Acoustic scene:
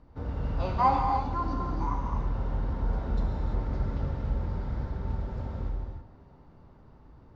bus